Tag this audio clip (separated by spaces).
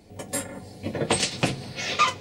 chair crunch engine moving part sample stand up